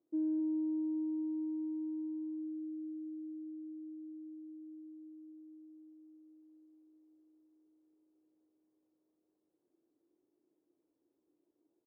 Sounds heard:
piano, keyboard (musical), musical instrument, music